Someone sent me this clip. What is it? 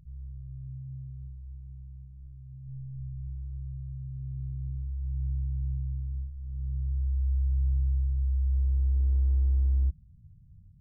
Bass sounds, heavily filtered, slight clipping in places! Be careful your ears/equipment!
Might be useful, who knows.